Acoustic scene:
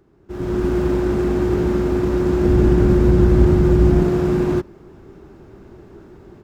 subway